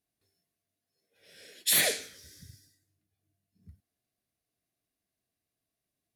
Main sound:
sneeze